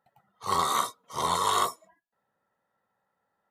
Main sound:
throat clearing